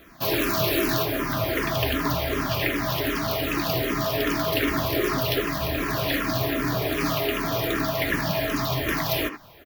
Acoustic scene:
restroom